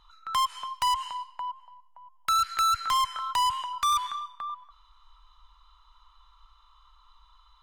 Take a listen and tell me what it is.
Live Yukko Whistle Synth 02 94BPM
live yukko whistle synth
live, synth, whistle, yukko